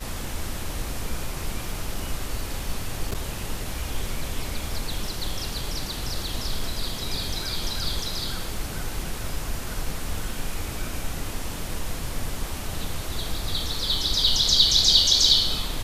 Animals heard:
American Crow, Ovenbird